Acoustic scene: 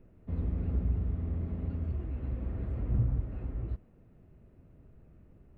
car